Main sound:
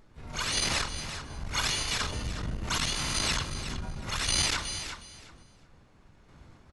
slide rail